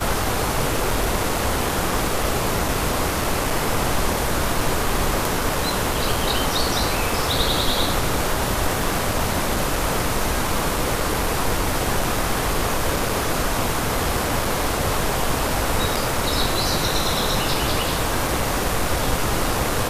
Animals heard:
Fox Sparrow